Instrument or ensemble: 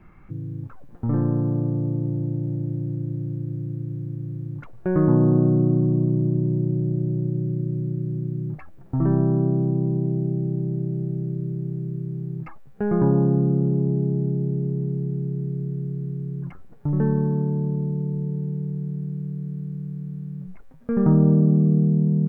electric guitar